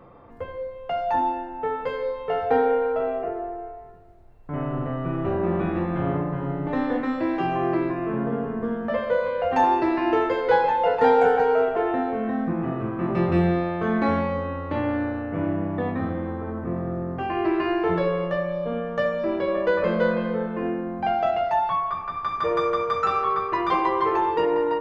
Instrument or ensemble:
solo piano